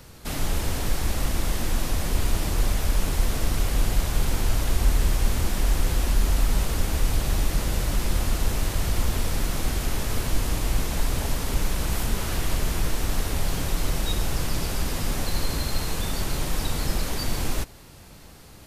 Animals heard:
Winter Wren